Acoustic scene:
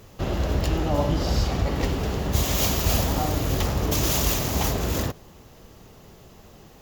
residential area